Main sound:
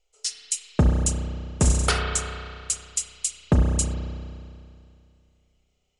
drums